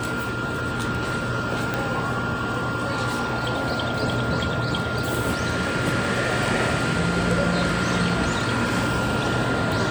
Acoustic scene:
residential area